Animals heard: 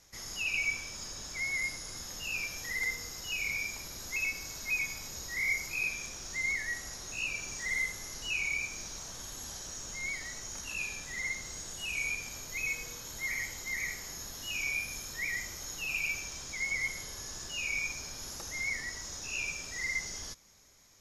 Cinereous Tinamou, Hauxwell's Thrush